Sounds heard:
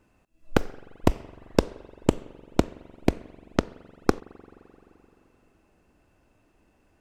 chatter, clapping, human group actions, hands